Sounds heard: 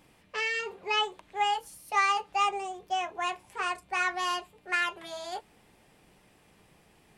speech, human voice